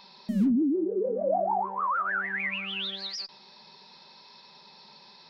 sonokids-omni 03
abstract, analog, cartoon, comedy, electro, electronic, game, lol, sonokids-omni, sound-effect, space, spaceship, synth, synthesizer